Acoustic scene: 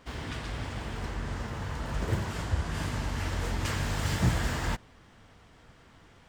residential area